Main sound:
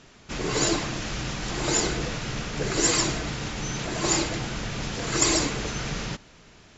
slide rail